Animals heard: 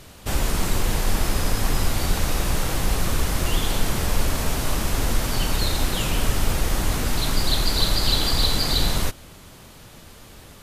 Black-throated Green Warbler, Blackburnian Warbler, Blue-headed Vireo, Ovenbird